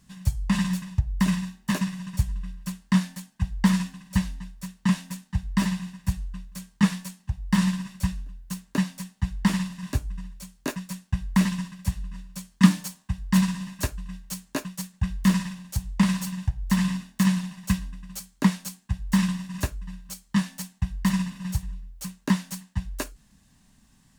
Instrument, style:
drum kit, neworleans